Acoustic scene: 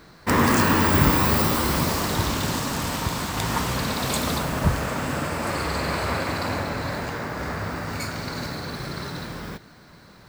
street